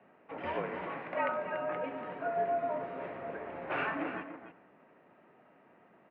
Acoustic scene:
cafe